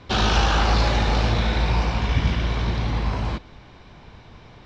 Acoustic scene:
street